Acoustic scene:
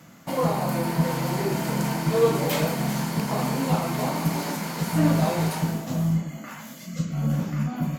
cafe